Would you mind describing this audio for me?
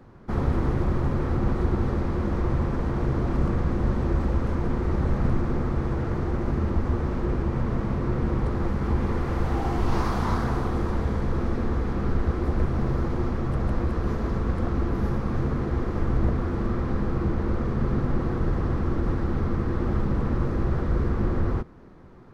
HIGHWAY CAR INT FRONT ST 01
Honda Civic 2001 at 100km/hr on transcanada highway going across bridge - thumps at beginning are seams of concrete segments of bridge - and onto island. Few passbys, windows shut recording of interior with SamsonH2 surround mode - two stereo pairs - front and back
car, highway, canda, interior